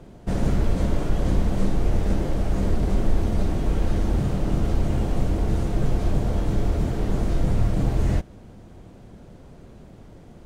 indoors empty bar noisy ambient 2
ambient, bar, empty, indoors, noisy